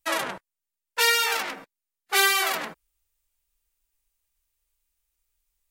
My very first upload. Not the greatest, but for what I intend to use it for, it will do nicely :)
Will be using them for many other purposes, methinks...